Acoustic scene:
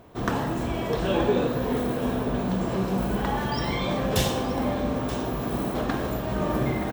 cafe